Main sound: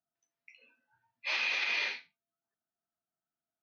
sniff